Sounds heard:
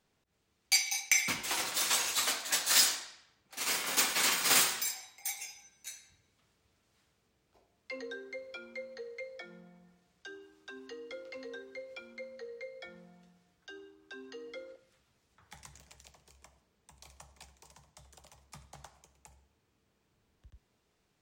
cutlery dishes, keyboard typing, phone ringing